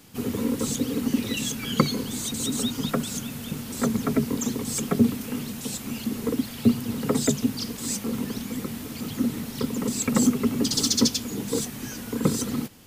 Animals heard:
Gabar Goshawk, Mariqua Sunbird